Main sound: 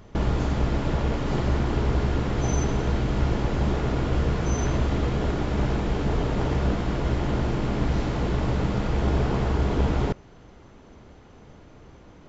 fan